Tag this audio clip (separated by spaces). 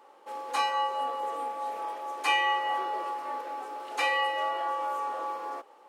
astronomical clock bells noon chime